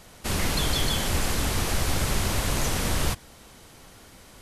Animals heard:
Yellow-throated Euphonia